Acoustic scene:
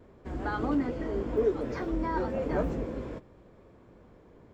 subway